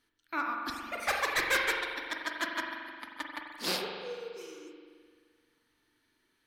witchy laugh 1
A witchy laugh.